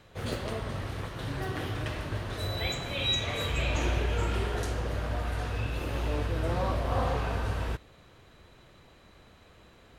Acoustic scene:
subway station